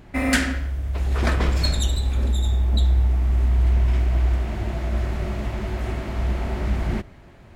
Tuhkaus, arkku polttouuniin / Crematorium, coffin gliding into the cremator
Krematorio, arkku liukuu polttouuniin.
Paikka/Place: Suomi / Finland / Helsinki
Aika/Date: 30.09.1997